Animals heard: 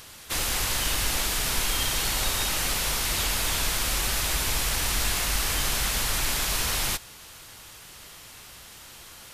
Hermit Thrush